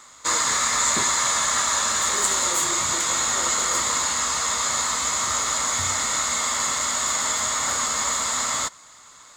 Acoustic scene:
kitchen